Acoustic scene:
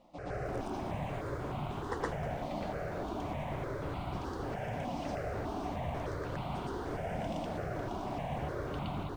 park